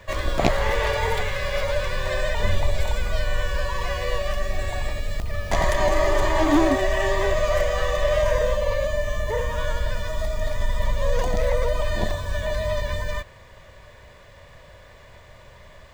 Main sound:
mosquito